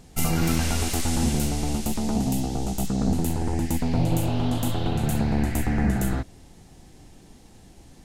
Game loop for RPG game music (long loop). Create use Garageband and World Music and Remix Tools Jam Pack. 2013.01.15 07:17